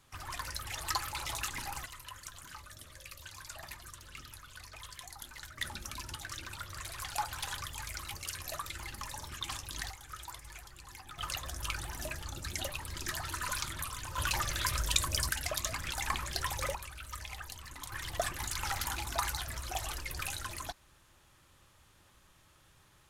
Water in drain
Water flows in a drain, Version 2 - recorded with Olympus LS-11
drain, water